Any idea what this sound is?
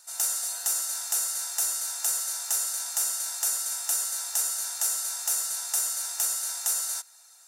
909 Ride Loop 130BPM
Sample from my latest free sample pack. Contains over 420 techno samples. Usefull for any style of electronic music: House, EDM, Techno, Trance, Electro...
YOU CAN: Use this sound or your music, videos or anywhere you want without crediting me and monetize your work.
YOU CAN'T: Sell them in any way shape or form.